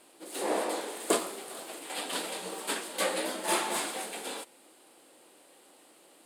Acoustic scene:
kitchen